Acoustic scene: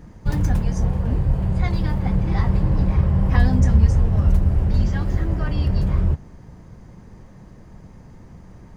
bus